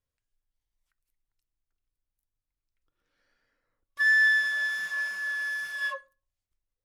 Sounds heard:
wind instrument and woodwind instrument, musical instrument, music